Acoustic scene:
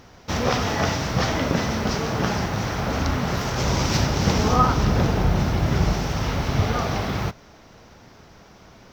residential area